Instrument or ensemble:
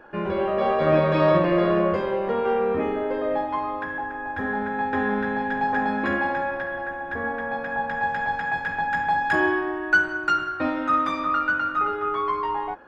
solo piano